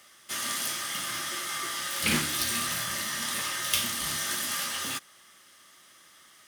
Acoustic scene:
restroom